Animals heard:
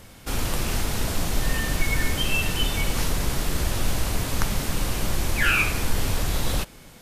Hermit Thrush, Veery